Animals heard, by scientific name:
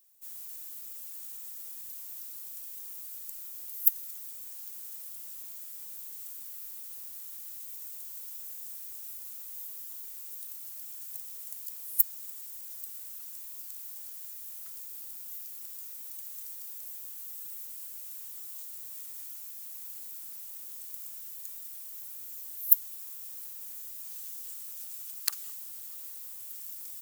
Poecilimon affinis